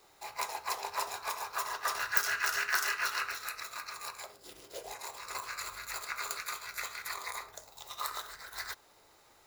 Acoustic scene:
restroom